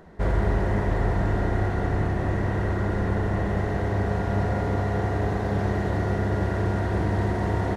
Fan Ventilation Mono 7
Ventillation ambience from Lillehammer Norway
ambience, ambiance, soundscape, atmosphere, atmo, white-noise, atmos, ambient, background, general-noise, background-sound